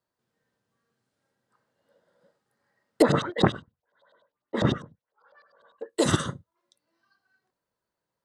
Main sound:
cough